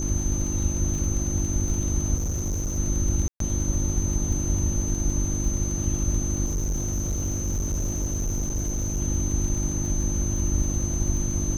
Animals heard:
Red-eyed Vireo